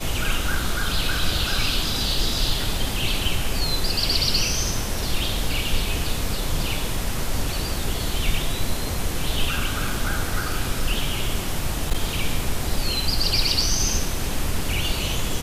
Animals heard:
American Crow, Black-and-white Warbler, Black-throated Blue Warbler, Eastern Wood pewee, Ovenbird, Red-eyed Vireo